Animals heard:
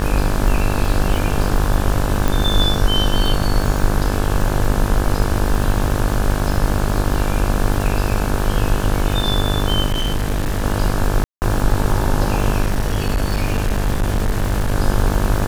American Robin, Black-capped Chickadee, Black-throated Green Warbler, Hairy Woodpecker, Red-eyed Vireo